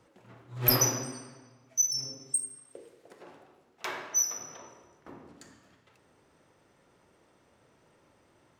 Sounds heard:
squeak